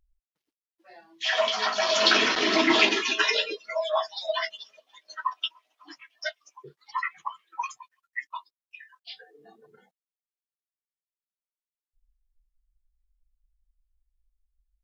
Vocaroo 21 Dec 2022 19 46 31 CST 1iohMmVrw0mW
Just me peeing.